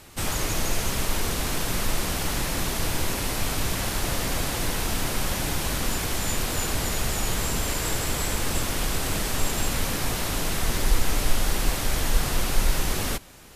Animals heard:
Golden-crowned Kinglet